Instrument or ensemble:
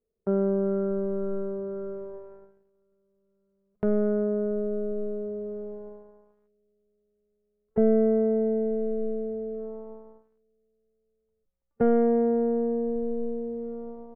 electric guitar